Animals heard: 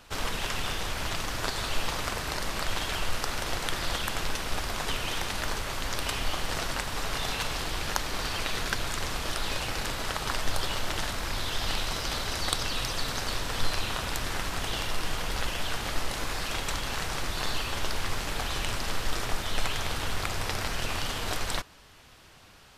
Ovenbird, Red-eyed Vireo